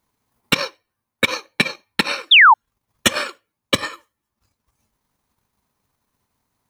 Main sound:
cough